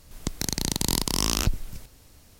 Peeling packing tape